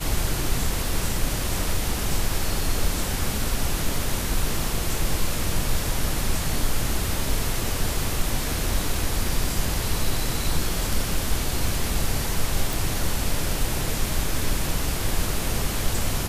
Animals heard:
Black-throated Green Warbler, Winter Wren